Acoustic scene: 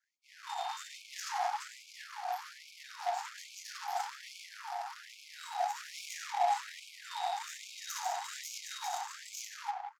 subway station